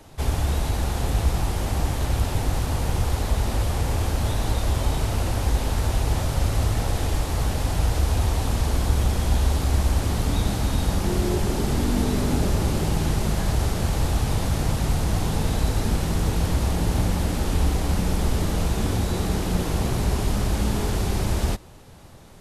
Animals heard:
unidentified bird